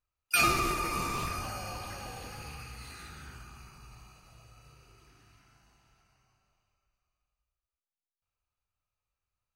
This sample uses low-rate sampling effects on periodic signals with other effects to render an "explosive" sound.
clash, flash, hit, impact